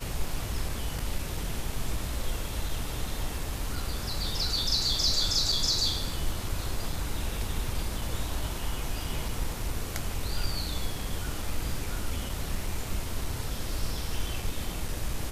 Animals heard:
Eastern Wood pewee, Ovenbird, Veery